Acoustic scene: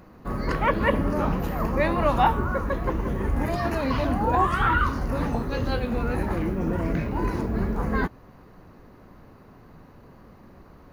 park